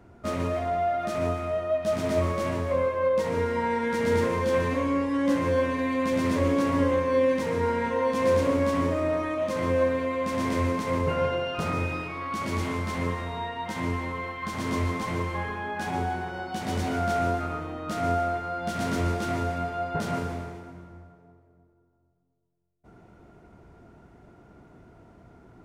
Path of a Warrior (Remake)
Ost, Game, Anime, Sound, Movie, Soundtrack